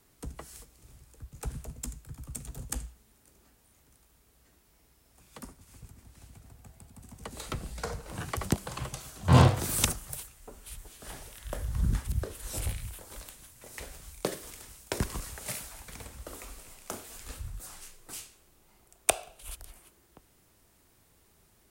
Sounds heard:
footsteps, keyboard typing, light switch